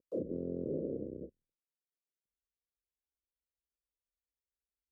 Hardstyke Kick 15
bassdrum, distorted-kick, distrotion, Hardcore, Hardcore-Kick, Hardstyle, Hardstyle-Kick, Kick, layered-kick, Rawstyle, Rawstyle-Kick